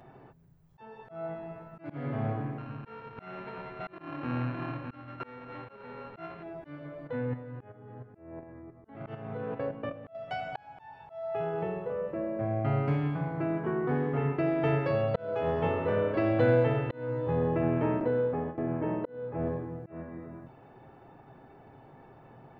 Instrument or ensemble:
solo piano